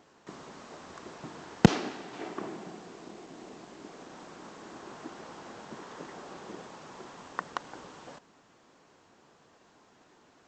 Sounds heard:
fireworks, explosion